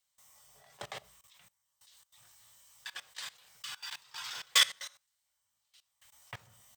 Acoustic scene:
kitchen